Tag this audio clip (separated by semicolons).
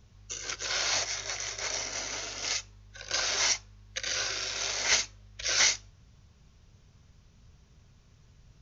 bristle-brush; brushing; scrape